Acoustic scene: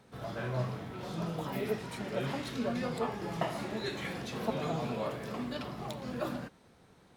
crowded indoor